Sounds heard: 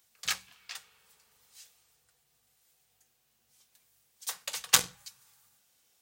door open close